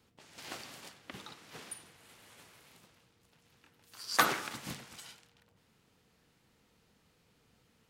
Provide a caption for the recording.
garbage bag (2)
Plastic garbage bag full of junk picked up and dropped near microphone.
Recorded with AKG condenser microphone M-Audio Delta AP